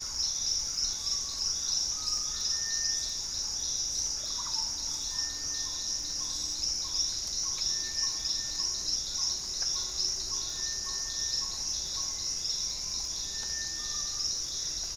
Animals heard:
Collared Trogon, Gray Antbird, Hauxwell's Thrush, Russet-backed Oropendola, Screaming Piha, Thrush-like Wren